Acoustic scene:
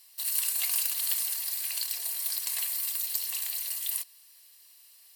kitchen